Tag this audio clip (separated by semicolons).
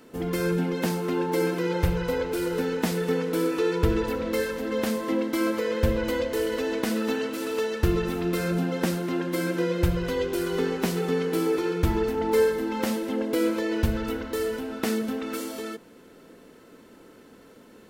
gaming; videogame; video-game; Thoughtful; Philosophical; gamedeveloping; indiegamedev; gamedev; videogames; music; music-loop; games; sfx; Puzzle; loop; indiedev; game